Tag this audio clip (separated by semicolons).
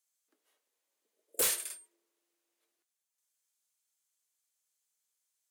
kitchen; toaster; up